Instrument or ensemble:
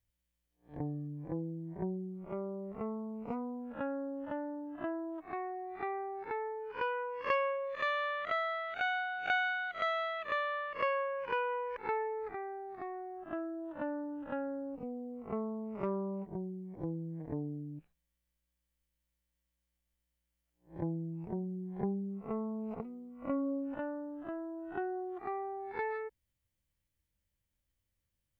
electric guitar